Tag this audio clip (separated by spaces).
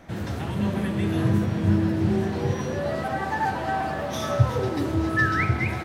sevilla field-recording festival music la-alameda performance